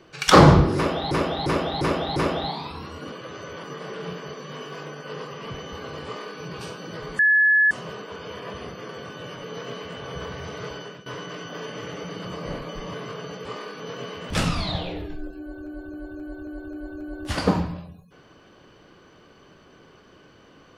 This was re-sampled from the original by pempi. The sound was cleaned from any noise (unfortunately the electrical hum disappeared) and edited in order to make it longer. Added some variations, so it doesn't sound too looped. The stereo channels of the original soundtrack were mixed in a single mono channel.
elevator, motor